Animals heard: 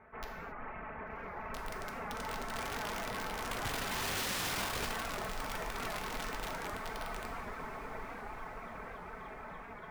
Black-throated Green Warbler, Ovenbird